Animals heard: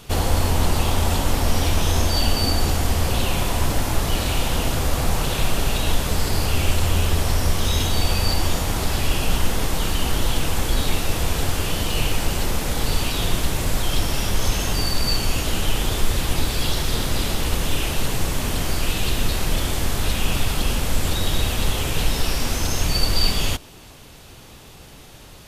Black-throated Green Warbler, Ovenbird, Red-eyed Vireo